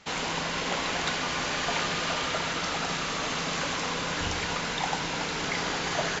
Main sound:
pump